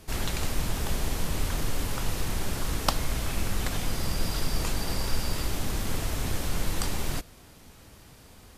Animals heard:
Dark-eyed Junco, Swainson's Thrush